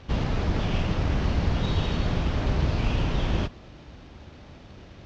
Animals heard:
Ovenbird, Red-eyed Vireo